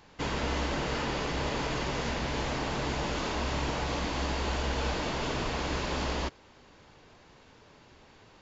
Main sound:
fan